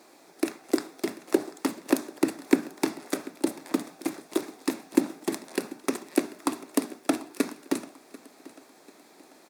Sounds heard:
run